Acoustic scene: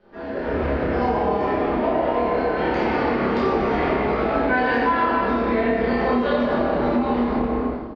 restaurant